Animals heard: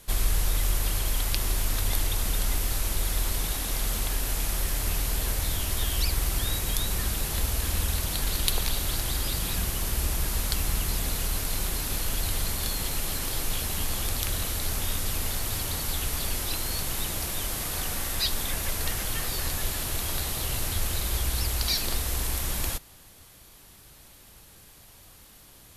Erckel's Francolin, Eurasian Skylark, Hawaii Amakihi